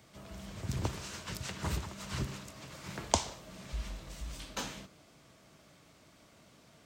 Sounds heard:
light switch